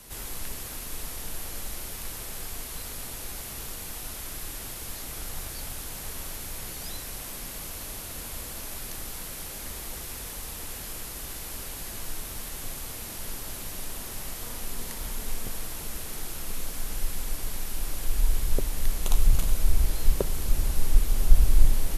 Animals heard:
Hawaii Amakihi